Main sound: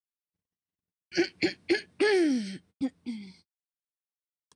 throat clearing